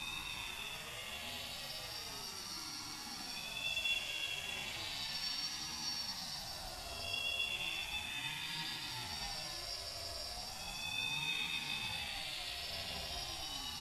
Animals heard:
Hawaii Amakihi